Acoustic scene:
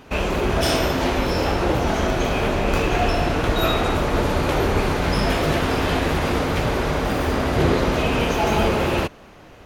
subway station